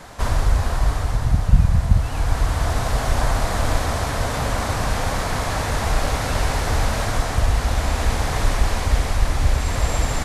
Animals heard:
Cedar Waxwing